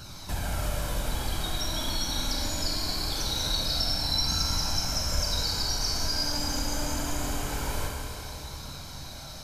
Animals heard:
Winter Wren